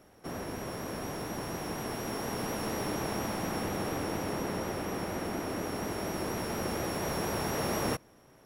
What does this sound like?
ill wind
A cold wind made purely with synth sounds - part of my Strange and Sci-fi pack which aims to provide sounds for use as backgrounds to music, film, animation, or even games.
synth, noise